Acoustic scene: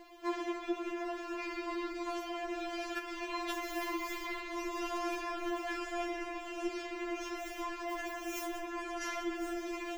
crowded indoor